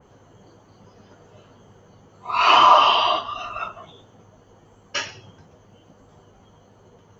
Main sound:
sigh